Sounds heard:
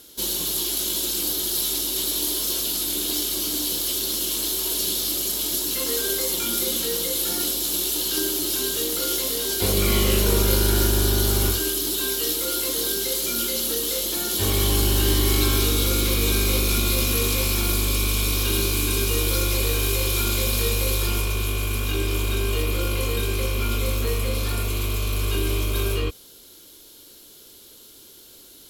coffee machine, phone ringing, running water